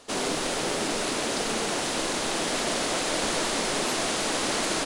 Wind blowing through the trees in a forest in Sweden at night. There is no rain, only wind blowing in the trees.
air, blowing, foliage, forest, leaves, night, trees, wind